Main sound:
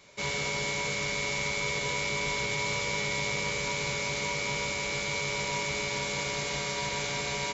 pump